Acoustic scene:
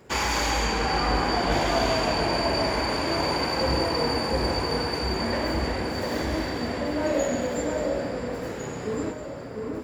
subway station